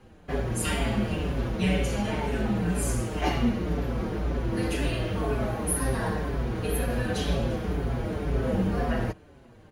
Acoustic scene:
subway station